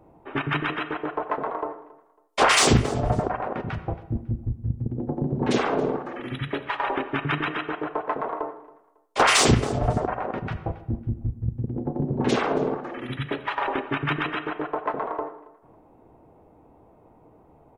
Hidden Track #4
All sounds and samples are remixed by me. A idea would be using this sound as a hidden track that can be heard on some artists music albums. e.g. Marilyn Manson.
hidden, noise, voice, processed, alien, experimental, end, track, ambience, distortion, electric, atmosphere, electronic, weird, effect, vocoder, sample